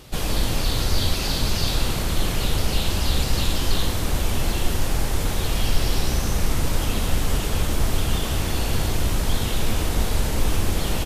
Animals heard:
Black-throated Blue Warbler, Ovenbird, Red-eyed Vireo